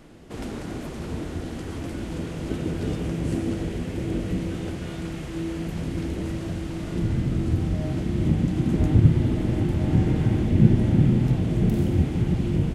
Dark background sounds
Ambience soundscape made in Cubase.
ambience, cubase, dark, deep, field-recordings, game, h2n, low-frequency, movie, nature, rain, sound, synthesis, synths, thunder, voices